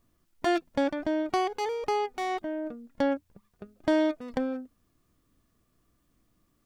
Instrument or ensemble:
acoustic guitar